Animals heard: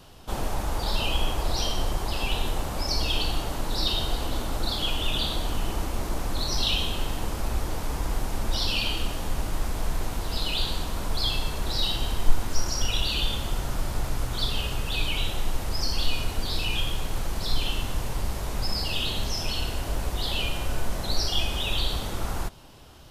Red-eyed Vireo